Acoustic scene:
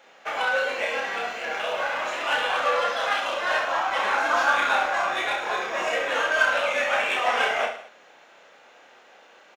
restaurant